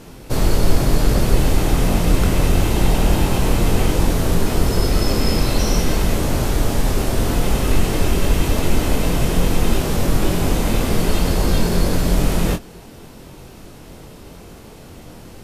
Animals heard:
Black-throated Green Warbler, Dark-eyed Junco, Red-breasted Nuthatch